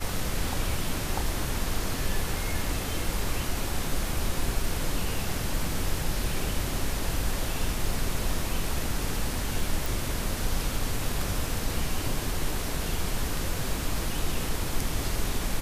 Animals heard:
Hermit Thrush, Red-eyed Vireo